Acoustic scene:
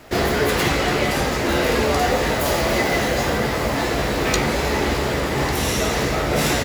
crowded indoor